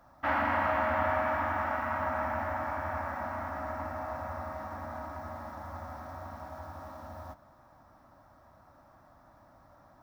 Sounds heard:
gong, percussion, musical instrument, music